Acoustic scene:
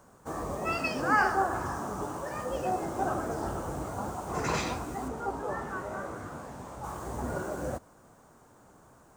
park